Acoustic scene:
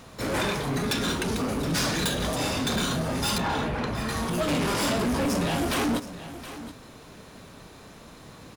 crowded indoor